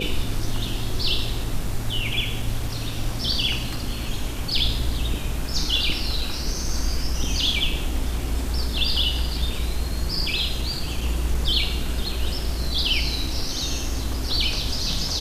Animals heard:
Black-throated Blue Warbler, Black-throated Green Warbler, Eastern Wood pewee, Ovenbird, Red-eyed Vireo